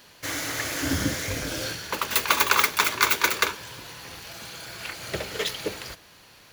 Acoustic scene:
kitchen